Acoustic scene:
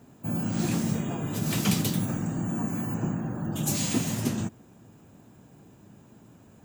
bus